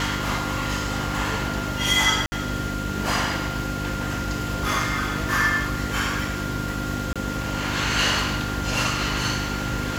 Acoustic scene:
restaurant